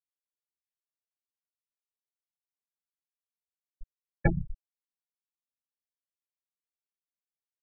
Metal push door open
This is a industrial sized metal door opening then closing.